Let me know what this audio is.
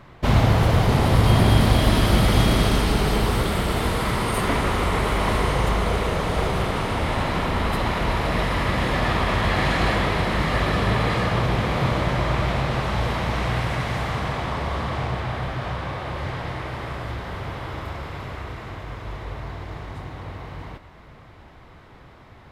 Night Traffic
A few minutes of sparse nighttime traffic in an empty, otherwise quiet street. A few single cars driving by in some distance, followed by a train and a bus... somewhat relaxing.